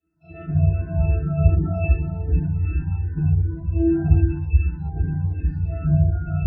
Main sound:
violin